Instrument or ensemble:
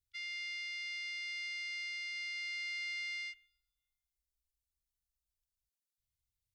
accordion